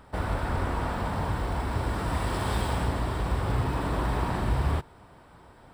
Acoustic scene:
street